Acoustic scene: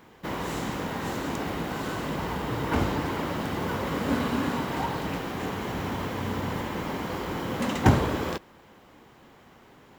residential area